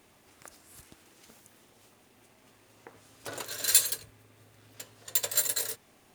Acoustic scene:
kitchen